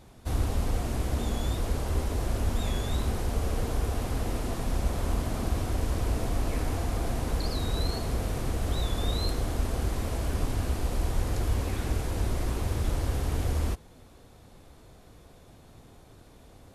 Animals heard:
Eastern Wood-Pewee